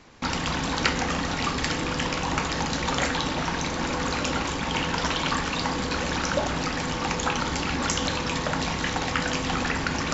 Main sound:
pump